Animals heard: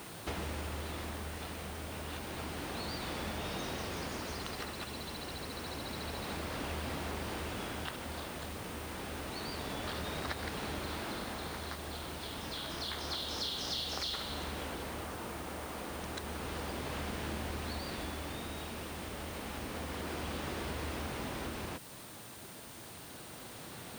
Blackburnian Warbler, Eastern Wood pewee, Northern Parula, Ovenbird, Pine Warbler